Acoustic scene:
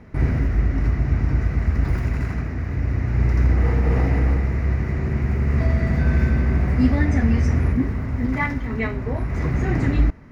bus